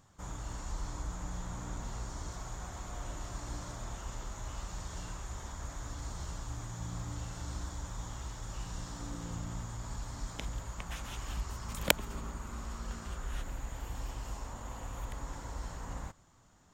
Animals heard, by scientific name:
Neotibicen robinsonianus